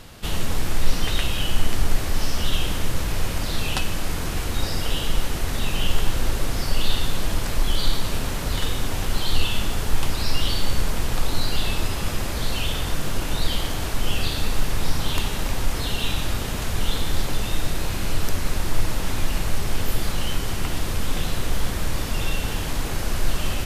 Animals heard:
Red-eyed Vireo